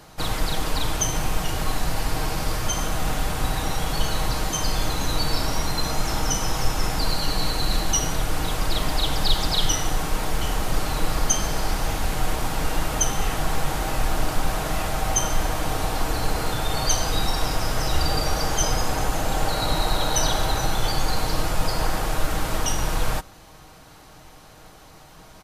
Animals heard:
Ovenbird, Rose-breasted Grosbeak, Winter Wren